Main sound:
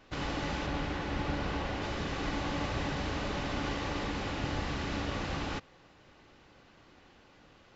fan